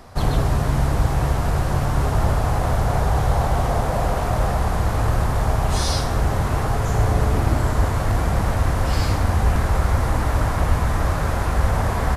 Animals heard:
American Goldfinch, Gray Catbird